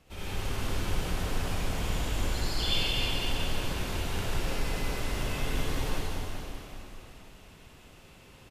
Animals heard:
Blackburnian Warbler, Hermit Thrush, Red-eyed Vireo